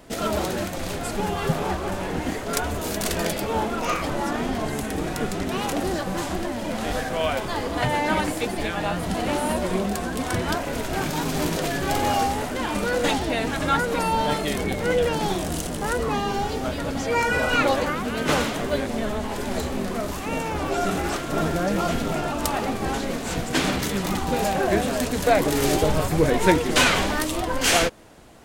General ambiance on columbia road flower market in December, marketenders yelling their offers. Recorded on Zoom H4 with on-board mikes
ambience, city, crowd, flower, london, market